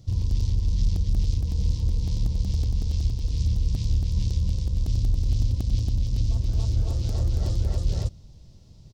Structual Trp Noise
Buzzing, Industrial, Machinery, Noise, People, Sirens, Trpm